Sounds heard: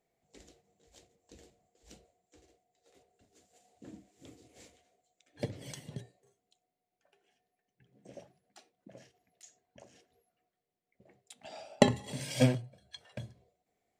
footsteps